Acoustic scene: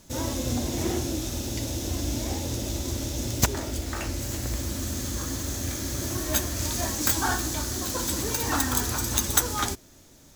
restaurant